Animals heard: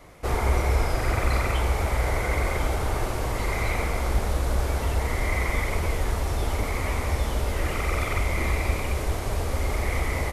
Northern Cardinal